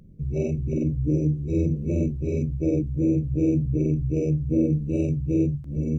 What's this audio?
Humming Magical Orb
Magical Humming Ambiance.
background-noise, dnd, dragons, dungeons, dungeonsanddragons, hum, humming, magic, opening, orb, portal, spell, warp, warped